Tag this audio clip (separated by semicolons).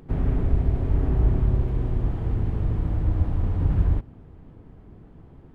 car; driving; field-recording; interior; Nissan; road; Rogue